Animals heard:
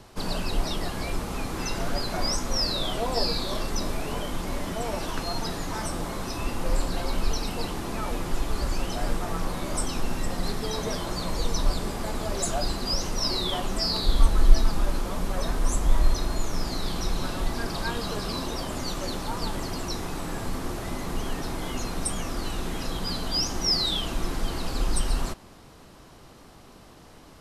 Rufous-collared Sparrow